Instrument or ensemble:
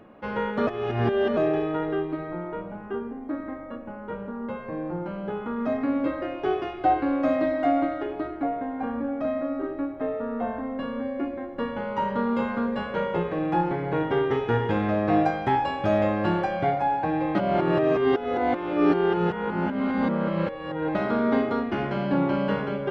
solo piano